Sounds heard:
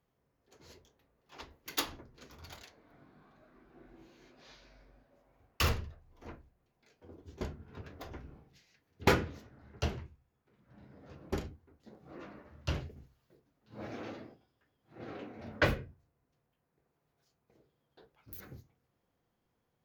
wardrobe drawer open close